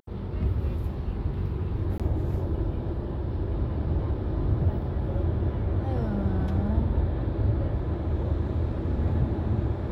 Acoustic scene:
car